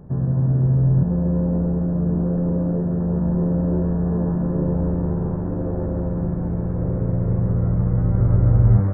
a space sounding ambient sound backwards
Game, Fi, Sci, Sound